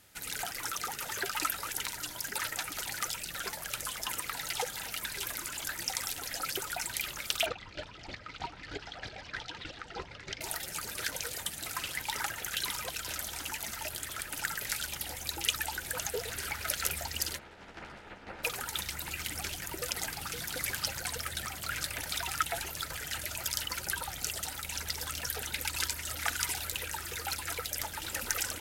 Pieni puro lirisee / Small brook gurgling and babbling brightly, partly under ice
Recorded in the autumn in northern Finland, also usable for spring.
Osittain jääkuoren alla oleva pieni puro. Vesi lirisee ja solisee heleästi. Lähiääni.
Äänitetty syksyllä, mutta sopii myös kevät -ääneksi.
Paikka/Place: Suomi / Finland / Inari
Aika/Date: 19.10.1976